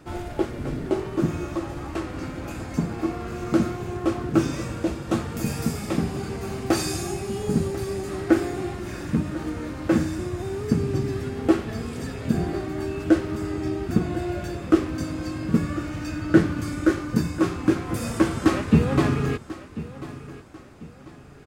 LS 33506 PH Parade
Parade (Calapan city, Philippines).
I recorded this audio file in the evening of January 1st of 2017, in Calapan city (Oriental Mindoro, Philippines). In the street, a parade held in honour of Santo Nino (Jesus Crist) was passing by. You can hear the band playing music while walking ahead of a statue of Santo Nino perched on a truck, and the ambience in the surrounding (people talking, vehicles, etc…)
Recorded with an Olympus LS-3 (internal microphones, TRESMIC ON).
Fade in/out and high pass filter 160Hz -6dB/oct applied in Audacity.
ambience, band, crowd, drums, field-recording, horn, instruments, music, new-year, parade, people, Philippines, street, trumpets, vehicles, voices